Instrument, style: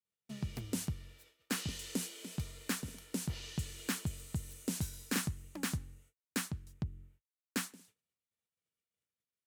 drum kit, funk